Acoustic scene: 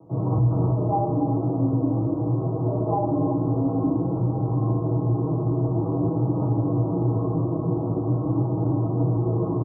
subway